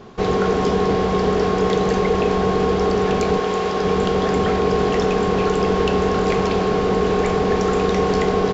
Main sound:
pump